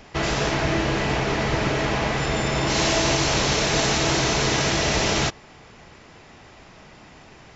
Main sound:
fan